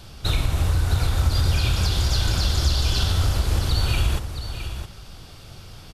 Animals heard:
American Crow, Ovenbird, Red-eyed Vireo